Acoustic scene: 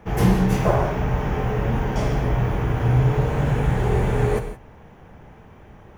elevator